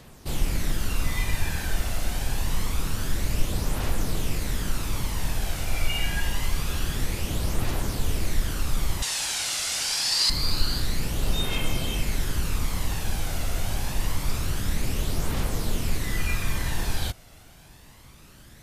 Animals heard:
Ovenbird, Pine Warbler, Wood Thrush